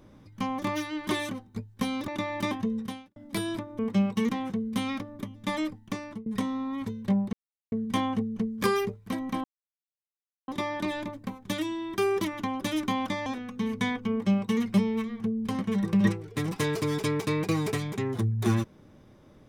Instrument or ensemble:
acoustic guitar